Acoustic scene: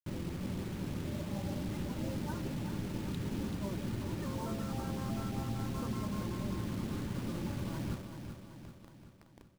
subway